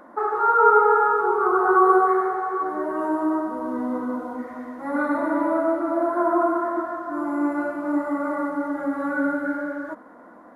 and make sure when credit it in your project bio